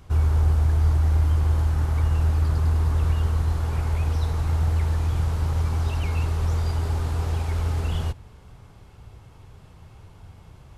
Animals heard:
Gray Catbird